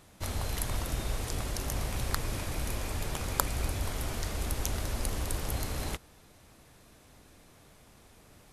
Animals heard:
White-breasted Nuthatch